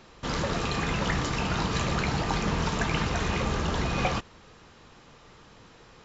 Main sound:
pump